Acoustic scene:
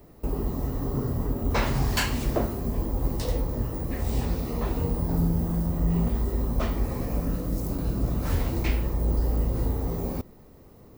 elevator